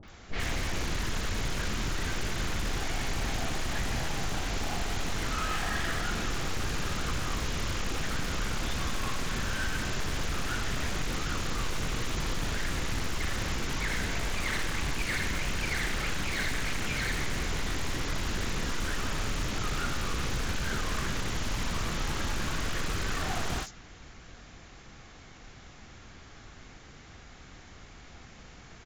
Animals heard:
American Crow, American Robin, Ovenbird, Red-eyed Vireo, Wood Thrush